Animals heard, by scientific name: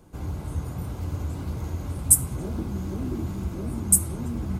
Microcentrum rhombifolium